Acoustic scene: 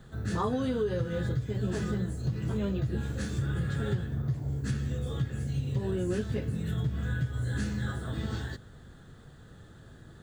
cafe